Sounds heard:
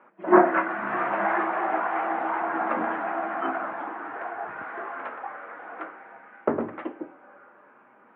door open close, toilet flushing